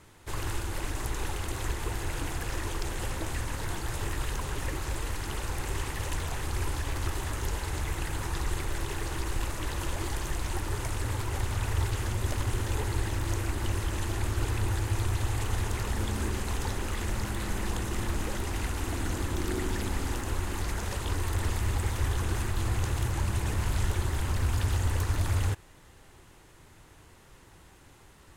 This is a recording of a small stream flowing through a culvert. This is in a wooded area near a busy interstate highway. The recording is stereo, made using the "T" microphone that comes with the M-Audio Micro Track recorder.
ambience, field-recording, water